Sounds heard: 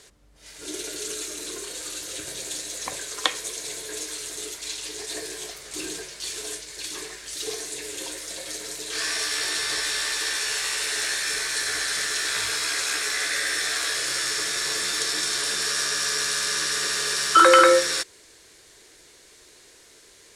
phone ringing, running water